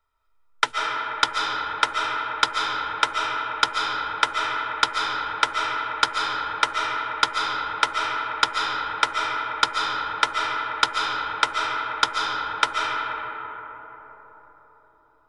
Wittner 100 BPM
Wooden Wittner metronome at 100 BPM, approx 1 minute duration.
tick-tock, 100-bpm, wittner-metronome